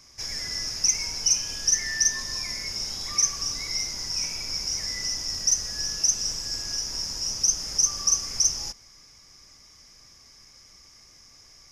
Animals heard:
Black-faced Antthrush, Gray Antbird, Hauxwell's Thrush, Screaming Piha, unidentified bird